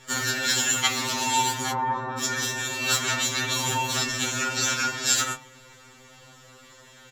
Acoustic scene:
restroom